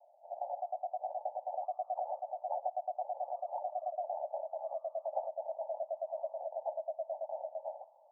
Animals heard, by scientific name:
Boana bischoffi, Dendropsophus nahdereri, Rhinella icterica, Scinax perereca, Sphaenorhynchus surdus